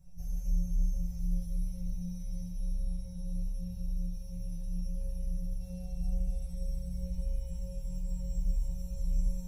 IMG 4342 1kla
the sample is created out of an image from a place in vienna
Thalamus-Lab, synthesized, image